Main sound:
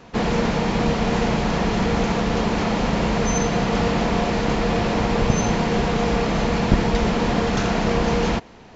fan